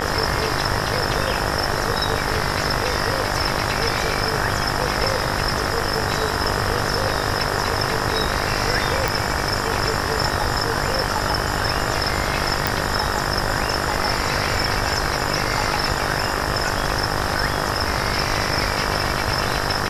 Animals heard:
Helmeted Guineafowl